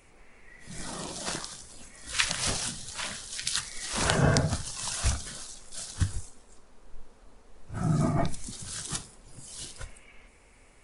move and growl grizzly bear
sounds of a grizzly bear moving in the yellowstone national park.
animal, bear, best, grizzly